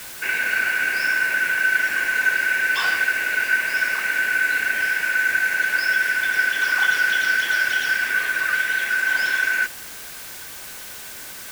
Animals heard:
Black-capped Chickadee, Eastern Towhee, Ovenbird, Yellow-bellied Sapsucker